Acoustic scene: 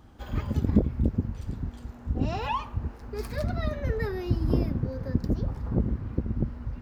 residential area